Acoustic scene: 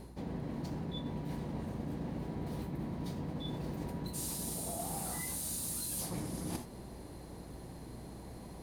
bus